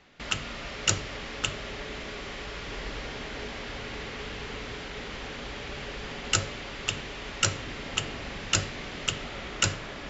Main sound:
valve